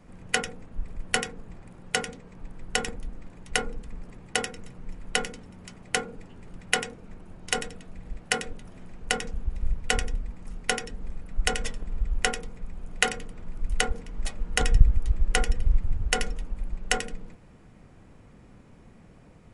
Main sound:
drip